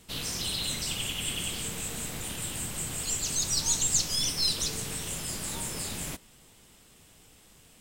morning-birds short04
Recording taken in November 2011, at a inn in Ilha Grande, Rio de Janeiro, Brazil. Birds singing, recorded from the window of the room where I stayed, using a Zoom H4n portable recorder.
ilha-grande, morning, brazil, birds, bird, field-recording, rio-de-janeiro